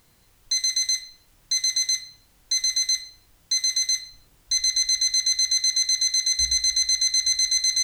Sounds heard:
alarm